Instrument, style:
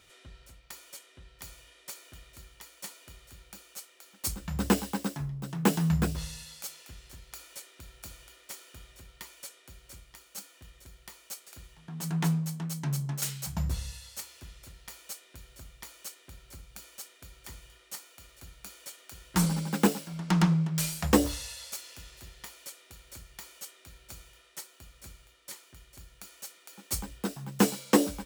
drum kit, latin